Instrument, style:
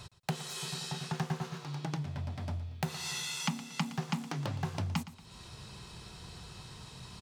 drum kit, neworleans